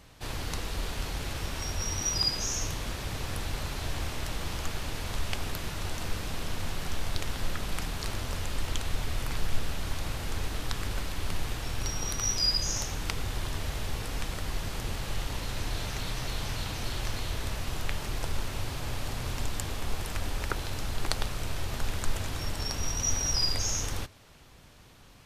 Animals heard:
Black-throated Green Warbler, Ovenbird